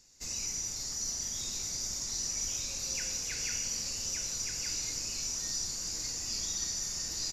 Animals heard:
Black-faced Antthrush, Buff-breasted Wren, Buff-throated Saltator, Ruddy Quail-Dove